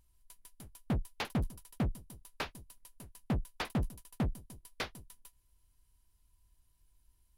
Drums loop Massive Groove 100BPM
100bpm, loop, drums